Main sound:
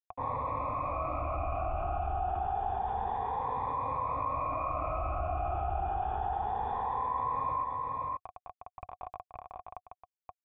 pump